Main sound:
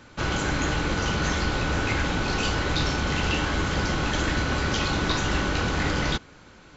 pump